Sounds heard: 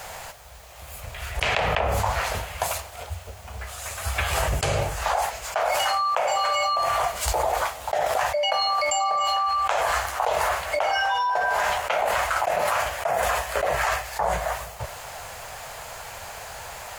footsteps, phone ringing, wardrobe drawer open close